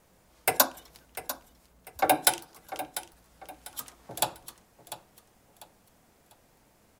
hanging up your clothes
class, sound, intermediate